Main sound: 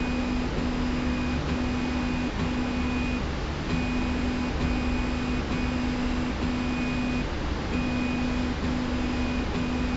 slide rail